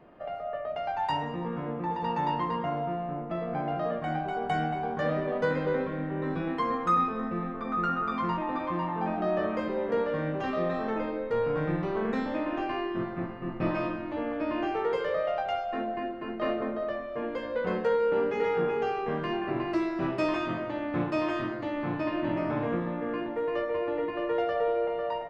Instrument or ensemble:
solo piano